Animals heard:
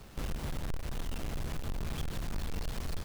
Ovenbird, Red-eyed Vireo, Scarlet Tanager